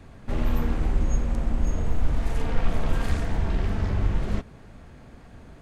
file0133edit LA1030060640
10/30/6 6:40am - downtown los angeles ambiance from sidewalk - buses pass by - a homeless guy looking through trash cans sings loudly
ambience, morning, city, downtown, singing, homeless, field-recording